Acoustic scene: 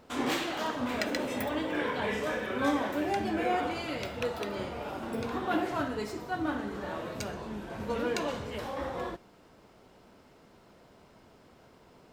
restaurant